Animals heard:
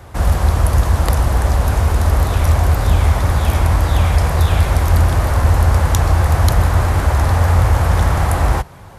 Northern Cardinal